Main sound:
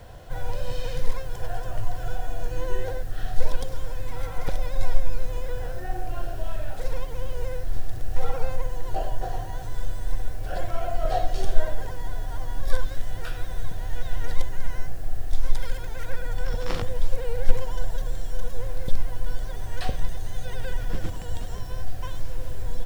mosquito